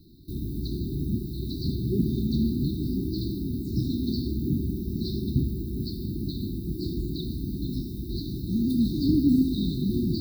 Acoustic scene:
park